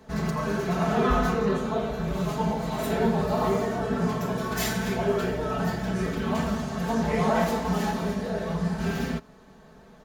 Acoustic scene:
restaurant